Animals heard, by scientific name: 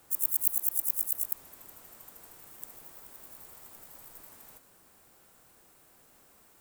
Chorthippus binotatus